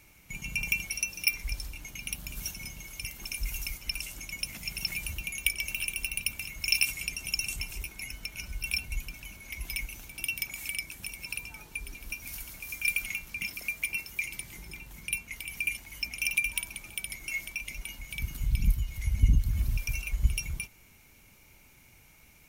Sheeps Eating Grass